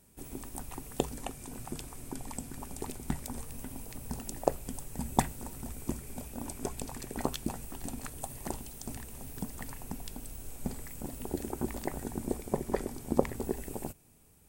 Boil-in-bag in the boiling (obviously :) water, and the gas stove hissing.
Recorded by Sony Xperia C5305.